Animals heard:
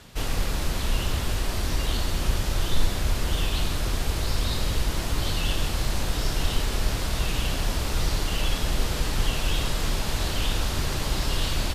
Red-eyed Vireo